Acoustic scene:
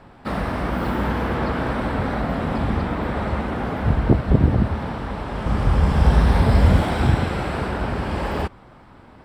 residential area